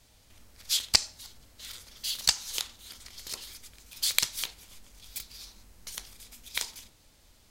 paper book browsing
browsing, paper